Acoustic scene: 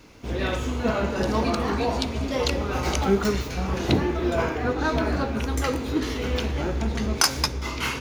restaurant